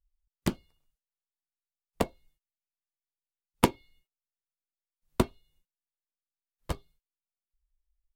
Throwing the basketball from one hand to the other, slowly.